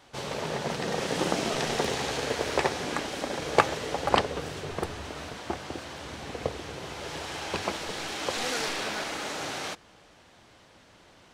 A trolley / wheelbarrow dragged with steel alloy wheels rolls on the floor of a crowded mill; Neumann KMR81 recorded on a Sound Devices 664